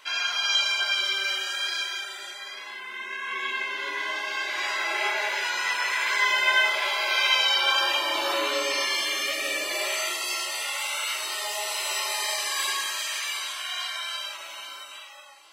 07 chant bunker (06 reverse, harmonic adder, reverb)
strange sound design. Sixth step of processing of the bunker singing sample in Ableton.
abstract, effect, freaky, future, fx, High-pitched, reverb, sci-fi, sfx, sound-design, sounddesign, soundeffect, strange, weird